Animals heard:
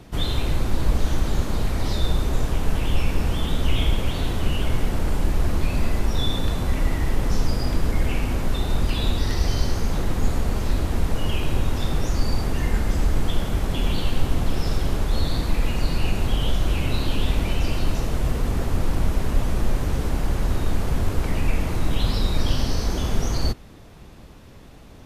Black-throated Blue Warbler, Red-eyed Vireo, Scarlet Tanager